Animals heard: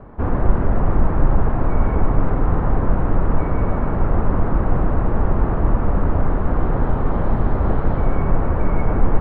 Blue Jay, Ovenbird